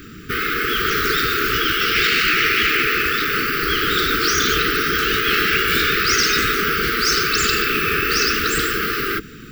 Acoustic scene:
park